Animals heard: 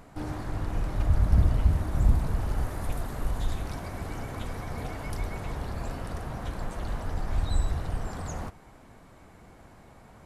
Common Grackle, Tufted Titmouse, White-breasted Nuthatch